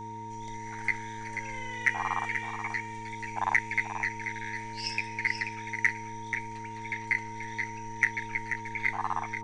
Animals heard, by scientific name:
Dendropsophus minutus, Leptodactylus podicipinus, Phyllomedusa sauvagii, Physalaemus albonotatus, Pithecopus azureus